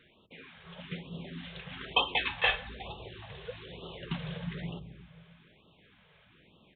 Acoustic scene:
kitchen